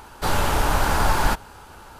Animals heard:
Blue-headed Vireo